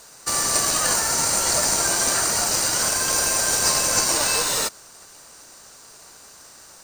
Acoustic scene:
restaurant